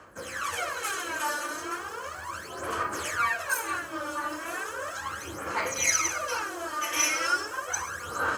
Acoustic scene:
cafe